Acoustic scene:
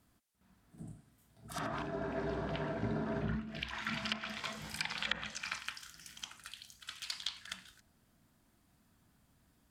restroom